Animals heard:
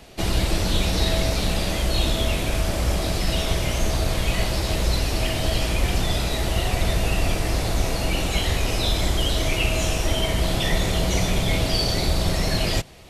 Gray Catbird